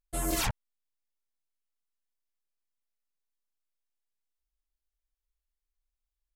Sween Unwrap 1 (Short)
A short sound that is similar to, but not quite, the scratching of records performed by DJs, played for a very short period of time.
fake, record, scratch, sween, vinyl